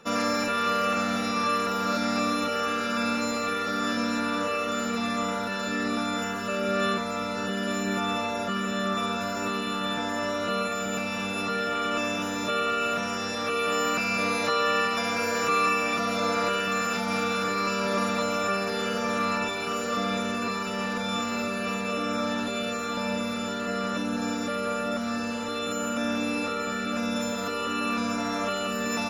1.This sample is part of the "Padrones" sample pack. 2 minutes of pure ambient droning soundscape. Beautiful atmosphere.